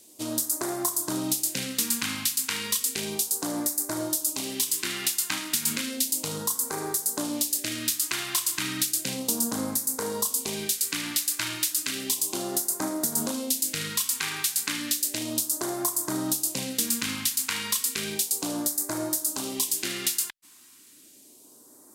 Pop Music
pop, Electric, Music, Sound